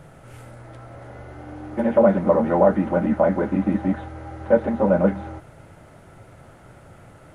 braille embossing job with braille embosser
This is a Romeo RB25 printing a a document from a braille note. This unit prints at a speed of 25 characters per second.
blindbraille, embosser, embossing, RB25, Romeo, speech, text